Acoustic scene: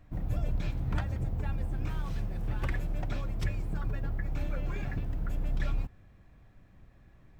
car